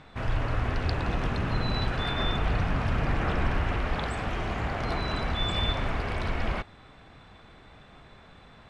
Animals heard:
Black-capped Chickadee